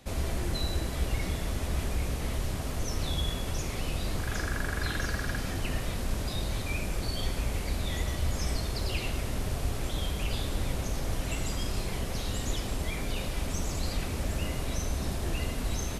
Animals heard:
Gray Catbird, unidentified bird